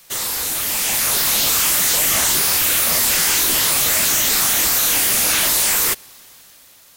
JK Bullroarer
processed and manipulated, sounds like strings.
strings, sci-fi, manipulation, processed